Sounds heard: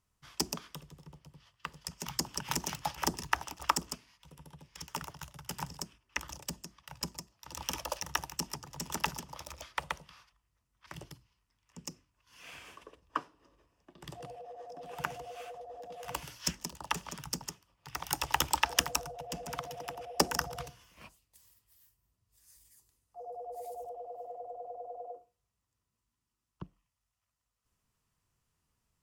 keyboard typing, phone ringing